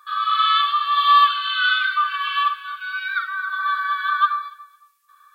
deafen effect
HOW TO MAKE THIS EFFECT:
1. Open a sound in editor (e.g. Audacity)
2. Clone it
3. Take a original or a copy and change the rate (both speed and height) up - use full octaves (@ Audacity: 100%, 300%, 700%, 1500%, 3100%, etc - it depends on basic length of the sound and just try, try, try ;-))
4. Change the rate back (@ Audacity: -50%, -75%, -87.5%, -93.75%, -96.875% etc)
5. Mirror the one vertically. Probably you know - if two sounds are the same, you won't hear anything. But after above changes, you have two similar and NOT same sounds.
5.5 ;-): After the mixmaking, you have that layer of sound which was lost before (when you'd been increasing the rate). Final result is always subtraction and this is our "deafen" piece.
6. Enjoy!